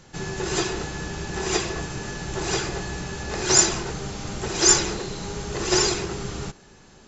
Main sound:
slide rail